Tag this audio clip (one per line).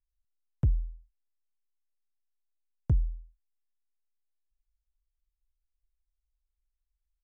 shot
one
sample
Drum